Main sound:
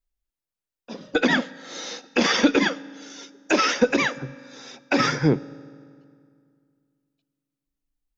cough